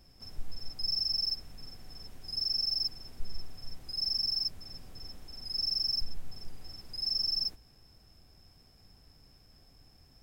Japangardi japangardi! The sound of distant crickets chirping in the night air. The Warlpiri word for crickets is japangardi japangardi.